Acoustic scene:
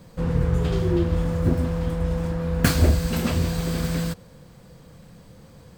bus